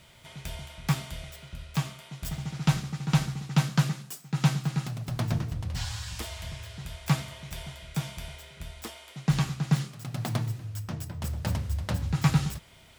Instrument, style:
drum kit, rock